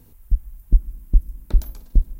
A giant, running.